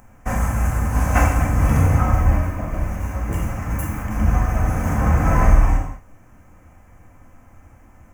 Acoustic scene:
bus